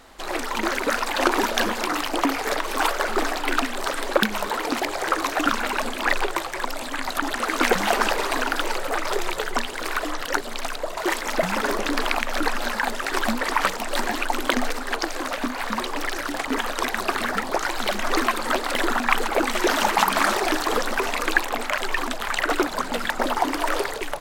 a log in a river
A fast-moving stream flows around a log moving up and down in the water.
Recorded with an AT4021 mic into a modified Marantz PMD661.
wilderness, water, flow, liquid, gurgle, ambient, outside, field-recording, nature, river, stream